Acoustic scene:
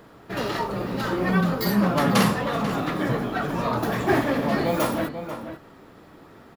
restaurant